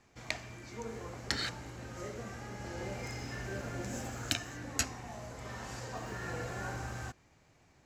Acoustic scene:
restaurant